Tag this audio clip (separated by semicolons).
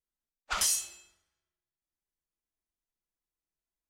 blade; sword